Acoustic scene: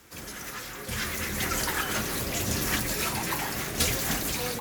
kitchen